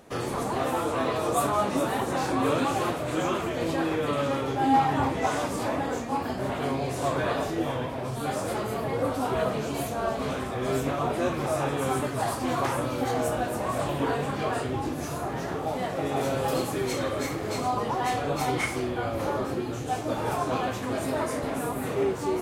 Ambiance Bar People Loop Stereo
Ambiance (loop) of a bar in a city.
Gears: Tascam DR-05
ambiance, atmosphere, background, bar, city, field-recording, loop, people, talking